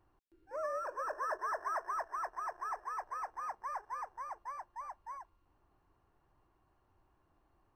laughing blackbird
Short parts cut out of a blackbird song, played with 15 to 25% of the original speed leading to an amazing effect.